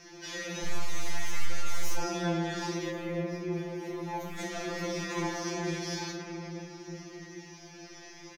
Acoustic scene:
restaurant